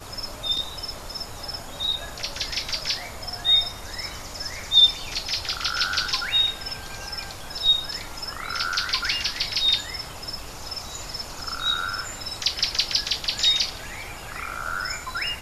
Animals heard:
Gray-backed Camaroptera, Slate-colored Boubou